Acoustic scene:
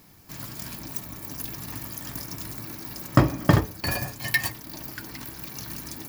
kitchen